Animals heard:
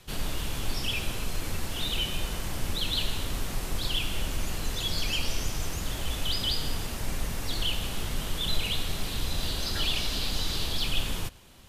Black-and-white Warbler, Black-throated Blue Warbler, Eastern Wood pewee, Ovenbird, Red-eyed Vireo